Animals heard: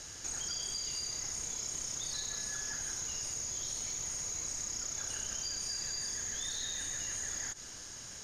Barred Forest-Falcon, Buff-throated Woodcreeper, Cinereous Tinamou, Long-winged Antwren, Piratic Flycatcher, Thrush-like Wren